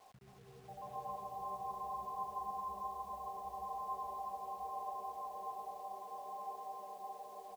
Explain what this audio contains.
KFA17 100BPM
A collection of pads and atmospheres created with an H4N Zoom Recorder and Ableton Live
calm, euphoric